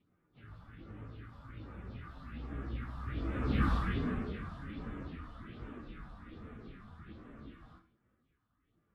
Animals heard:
Red-eyed Vireo